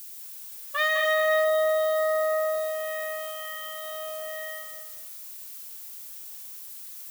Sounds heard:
wind instrument and woodwind instrument, musical instrument, music